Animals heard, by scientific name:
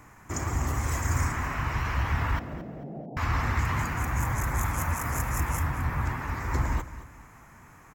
Pseudochorthippus parallelus